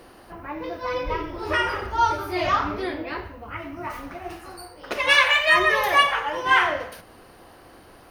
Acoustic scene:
crowded indoor